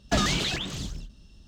An industrial electronic effect. Created with Metaphysical Function from Native
Instruments. Further edited using Cubase SX and mastered using Wavelab.